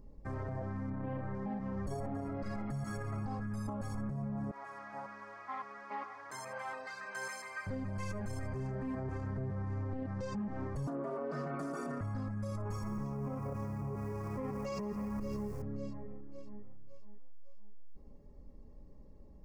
Tisserand-RainyCityAmbience
instrumental, jingle, movie, loop, ambience